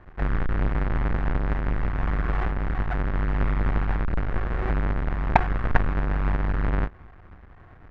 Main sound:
mosquito